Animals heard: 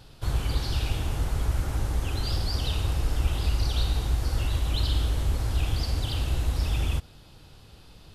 Red-eyed Vireo